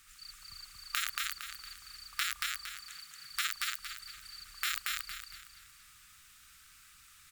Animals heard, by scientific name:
Poecilimon thessalicus